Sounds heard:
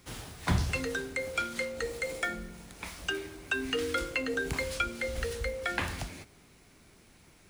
footsteps, phone ringing